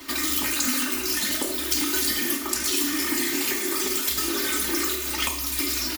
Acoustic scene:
restroom